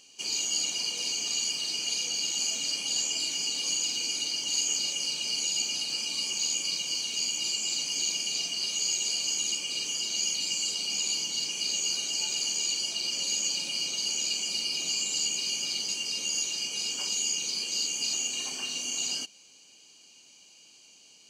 Night/Evening Ambience in Chiang Dao, Thailand
Evening recording outside my bungalow in North Thailand.
ambiance, chiang-dao, crickets, evening, field-recording, nature, night, southeast-asia, thailand